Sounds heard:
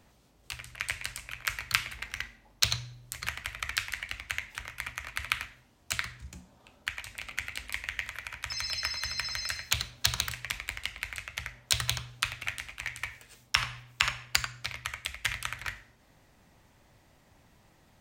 keyboard typing, phone ringing